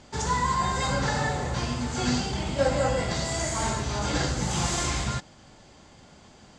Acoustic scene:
restaurant